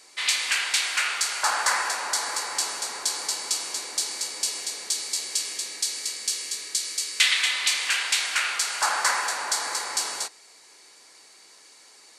strange music (percussion only)
The percussion tracks of the "strange music" upload as requested.